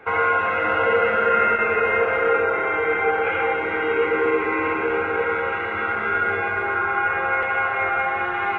Made by carefully abusing layered piano samples in Audition.